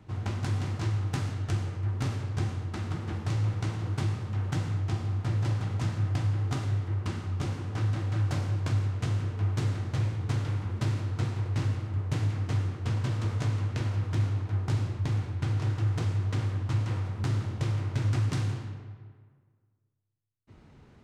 Action drums 7.8 (High)
Some 7.8 drums just on a mid tom played with generic sticking.
actions-drums, garbage, high-drums, improvised, percs, percussion, percussive, production-music, rubbish